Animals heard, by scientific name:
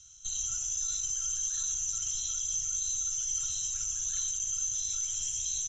Leptodactylus fuscus